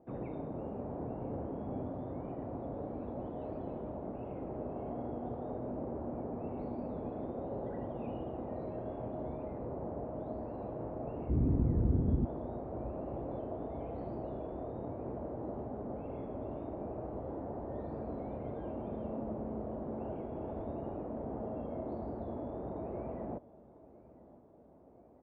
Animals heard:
Eastern Wood-Pewee, Great Crested Flycatcher, Veery